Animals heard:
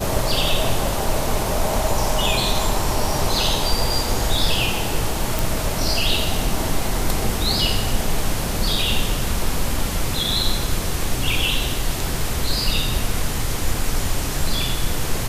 Black-throated Green Warbler, Blackburnian Warbler, Red-eyed Vireo